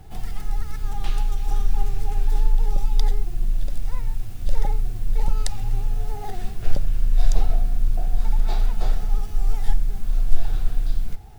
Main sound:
mosquito